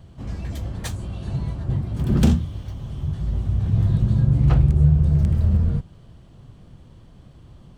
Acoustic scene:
bus